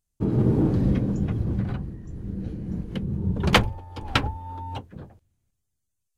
sliding door closing
sound of automatic minivan side door closing
field-recording, car, automotive